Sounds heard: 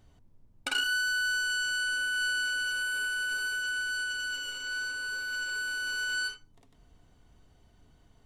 bowed string instrument, musical instrument, music